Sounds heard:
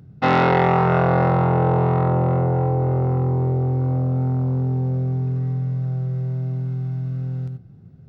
guitar, plucked string instrument, musical instrument, music